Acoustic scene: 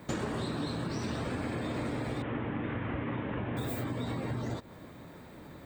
residential area